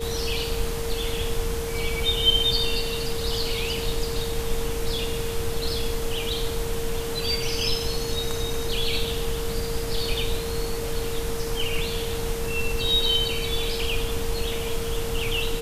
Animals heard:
Eastern Wood pewee, Hermit Thrush, Ovenbird, Red-eyed Vireo